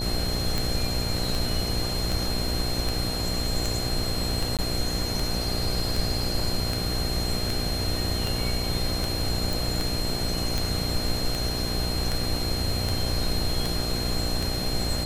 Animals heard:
Black-capped Chickadee, Golden-crowned Kinglet, Hermit Thrush, Pine Warbler